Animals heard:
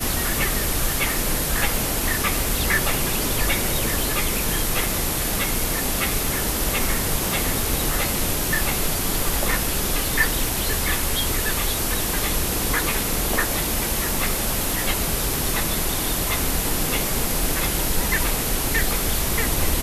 Erckel's Francolin